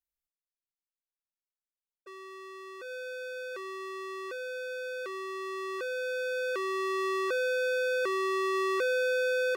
AMBULANCE FULL
Sonido de ambulancia emulado mediante sintetizadores de reason.
hospital, vehicle, ambulance